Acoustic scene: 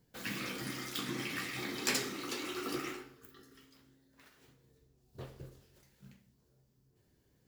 restroom